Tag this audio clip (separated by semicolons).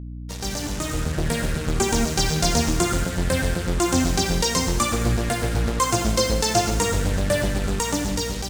LemonDAW; Software; Tracker